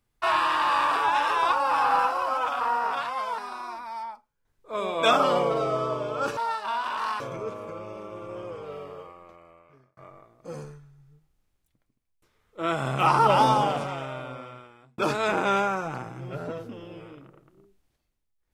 Group of fighters being sad over their loss.
english, game, character, scream, loser, chant, game-voice, sad, loss, vocal, group, speak, language, animal, cartoon, shout, victory, voice